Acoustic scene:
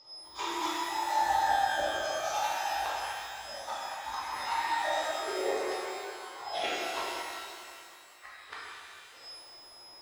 restroom